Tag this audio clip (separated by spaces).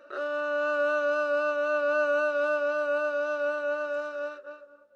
Erhu Strings Chinese-Violin